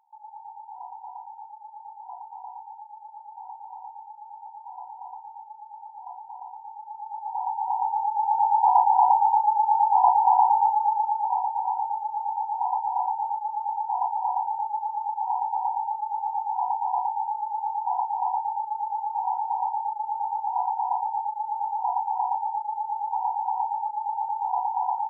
See the description on my previous Iteration Project packs to understand how the sound generation process works.
The starting point for this iteration project is the sound:
I have analyzed the sound and found that it is centered around 855.84Hz.
Used AudioPaint Parameters
Left channel - saturation
Right Channel - hue
Sine wave
Quadratic interpolation
30s duration
Min freq: 0
Max Freq: 2x856 = 1712
Linear Scale
computer, conversion, image, image-to-sound, iteractive, iteration, picture, processed, sound-to-image, synthetic